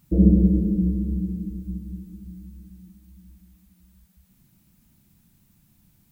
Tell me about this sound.
222065 Tom RoomHighReso 03
One of several versionos of a tom drum created using a portion of this sound
which was processed in Reason: EQ, filter and then a room reverb with a small size and very high duration to simulate a tom drum resonating after being struck.
I left the sounds very long, so that people can trim them to taste - it is easier to make them shorter than it would be to make them longer.
All the sounds in this pack with a name containing "Tom_RoomHighReso" were created in the same way, just with different settings.